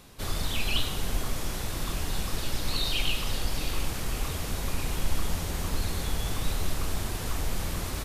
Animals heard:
Eastern Wood pewee, Ovenbird, Red-eyed Vireo